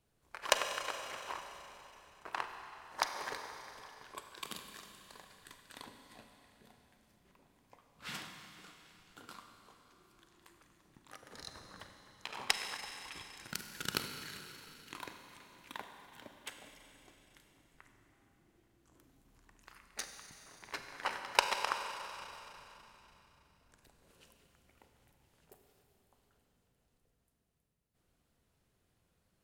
Soul Food 4
A nice black dachshund eating his chunks. His name called Soul and was recorded with the Zoom H4 at home
food, dog, dachshund, breakfast, chunks, kibbles, dinner, puppy, eat, eating